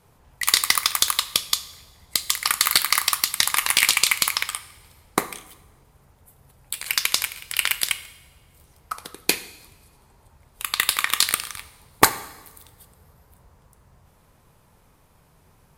Spray paint can recorded with a the Olympus DS-40.
ambient, atmosphere, outdoor, paint, patio, spray